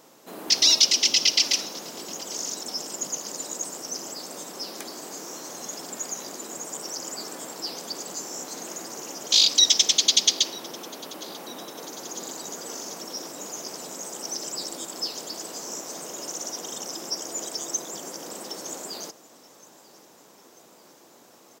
20080528.forest.wind.serins
Pine forest ambiance in spring. Birds (Serin; EDIT: this should be Sylvia borin, according to Reinsamba - but I can swear I saw many Serins all around the place :-), breeze on trees and insects flying. Serins are tiny birds that move in groups and have a high-pitched call that sounds 'aggressive' to me. Anyway, they remind me of children having a quarrel about something. Sennheiser MKH30+MKH60 into Shure FP24 and Edirol R09 recorder. Recorded near Las Pardillas (Hinojos, S Spain) around 12AM
birds, field-recording, forest, nature, serin, south-spain, spring